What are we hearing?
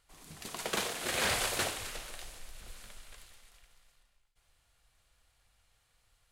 A Tree Falling Down
We were cutting down giant trees the other day on our farm, and I recorded this amazing sound. A great, clean recording!
forest, flora, tree